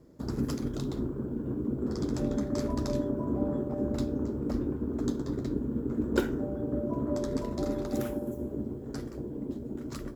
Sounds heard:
coffee machine, keyboard typing, phone ringing